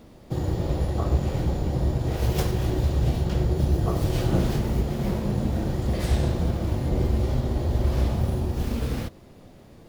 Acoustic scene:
elevator